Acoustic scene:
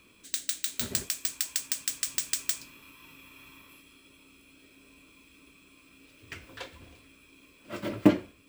kitchen